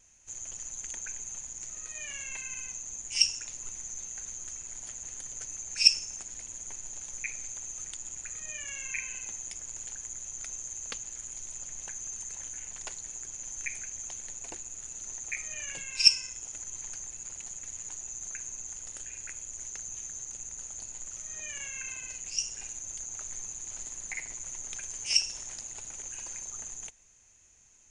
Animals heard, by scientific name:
Dendropsophus minutus, Leptodactylus podicipinus, Physalaemus albonotatus